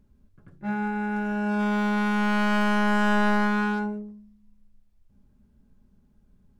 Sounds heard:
bowed string instrument, musical instrument, music